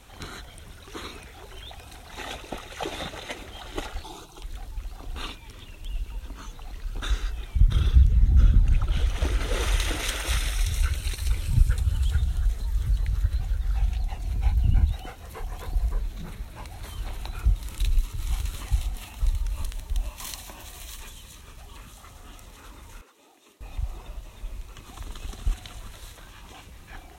Dogs barking, splashing, panting
Some dogs play in a lake. Barking, jumping in to collect sticks, splashing, shaking and panting. Some birds and unfortunately some wind. The loud dog bark is a Rhodesian Ridgeback - Great Dane cross.
barking, dogs, panting, splashing